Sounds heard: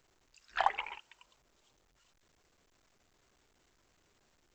fill (with liquid), liquid